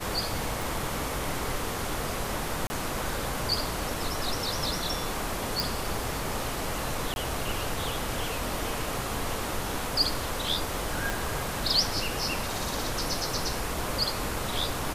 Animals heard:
Dusky Flycatcher, Fox Sparrow, MacGillivray's Warbler, Mountain Quail, Western Tanager